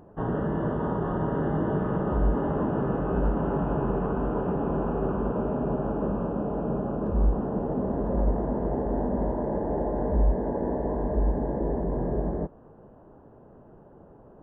Decrease Detents
A clash cymbal turned down to 10 bpm, repeated on different tones depending on my mood and a triple osc was added
effects: massive delay and reverb, echo and a compressor
odds, deep, glitch, sorrow, bass, cavern, triple, darkness, black, fx, effect, synth, space, echo, cav, cavernous, delay, subwoofer, evil, shape, reverb, osc, sub, dull, ambient